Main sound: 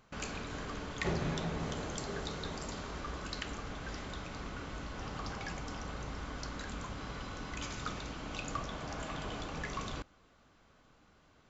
pump